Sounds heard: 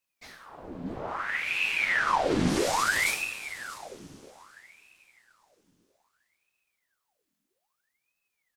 boom, explosion